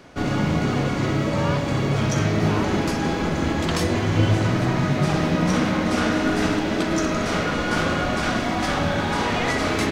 Prater 5 Karussell b
Recordings from "Prater" in vienna.
field-recording, vienna, prater, leisure-park, people